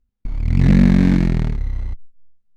A deep sound - not sure which number it is
vocal, bent, circuit, glitch